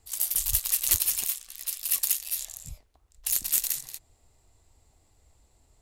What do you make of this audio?
baby shaker
SonicSnaps, Germany, January2013, Essen